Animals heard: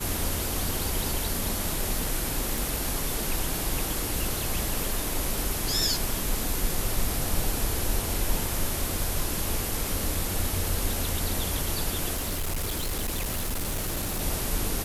Hawaii Amakihi, House Finch